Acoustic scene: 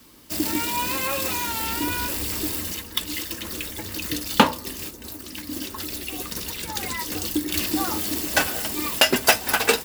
kitchen